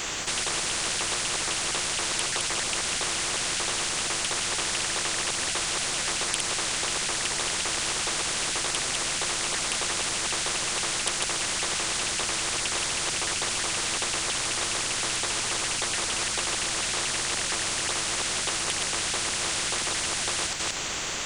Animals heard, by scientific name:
Boana bischoffi, Boana faber, Boana prasina, Physalaemus cuvieri, Sphaenorhynchus surdus